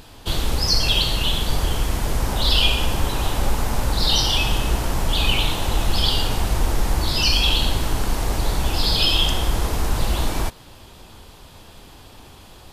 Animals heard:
Red-eyed Vireo